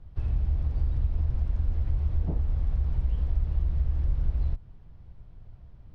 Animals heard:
Gray Catbird